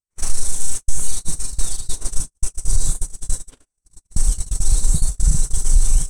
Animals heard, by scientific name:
Amphipsalta zelandica